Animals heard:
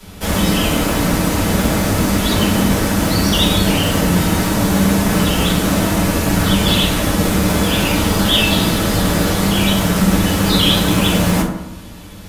Ovenbird, Red-eyed Vireo